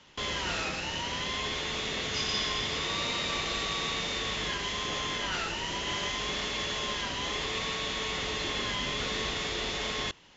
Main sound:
pump